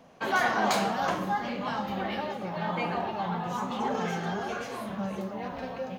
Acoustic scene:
crowded indoor